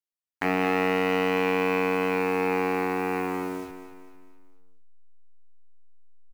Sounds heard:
wind instrument and woodwind instrument, musical instrument, music